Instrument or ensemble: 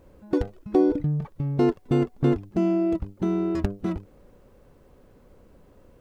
acoustic guitar